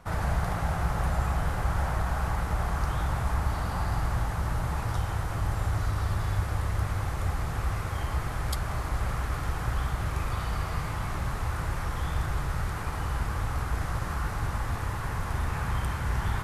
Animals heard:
Eastern Towhee